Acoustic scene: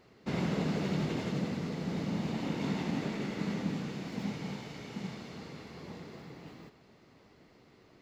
subway station